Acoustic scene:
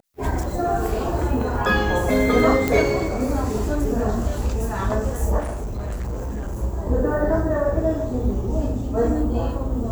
crowded indoor